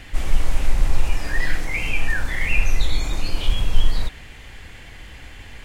danish garden
Few moments of a windy afternoon in May 2009, recorded in a garden in Esbjerg. Not much traffic.
AT3031 microphones, Shure FP-24 preamp into R-09HR.
birds, wind, denmark, field-recording